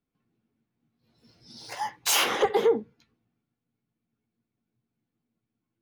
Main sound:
sneeze